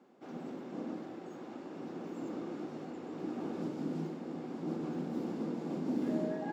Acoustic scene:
subway